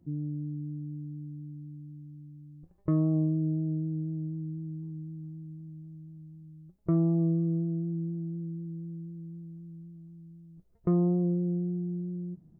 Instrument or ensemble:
electric guitar